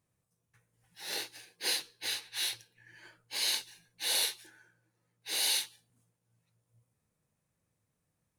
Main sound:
sniff